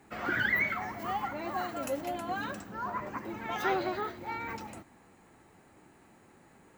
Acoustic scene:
residential area